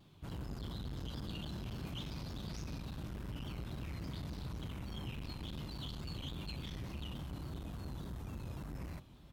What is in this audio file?
Suburban ambience - Moscow region, distant train pass-by, birds, airplane pass-by, summer
Roland R-26 OMNI mics